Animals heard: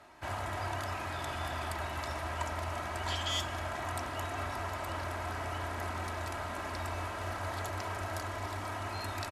Blue Jay, Common Grackle, Red-winged Blackbird